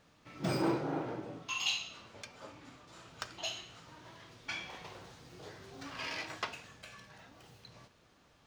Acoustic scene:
restaurant